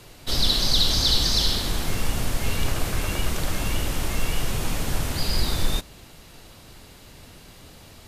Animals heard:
Eastern Wood pewee, Ovenbird, Red-breasted Nuthatch